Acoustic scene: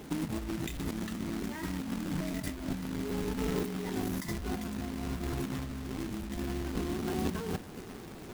crowded indoor